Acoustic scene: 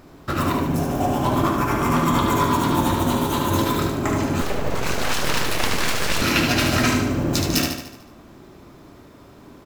restroom